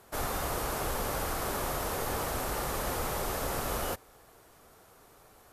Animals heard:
Hermit Thrush